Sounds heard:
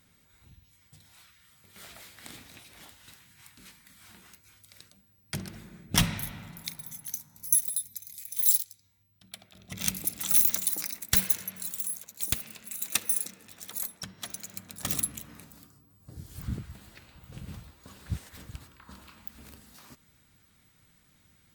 door open close, footsteps, keychain